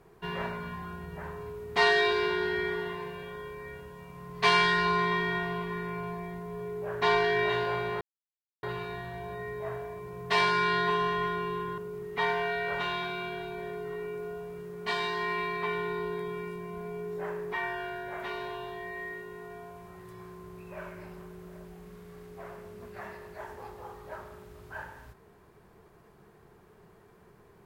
2015 Vanzone ChurchBells 2 and short garden ambience dogs barking
in the italian mountains
bells, church, field-recording, italy